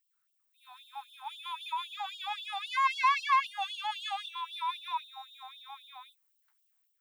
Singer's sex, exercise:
female, arpeggios